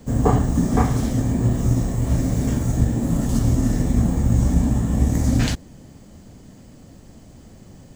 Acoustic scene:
elevator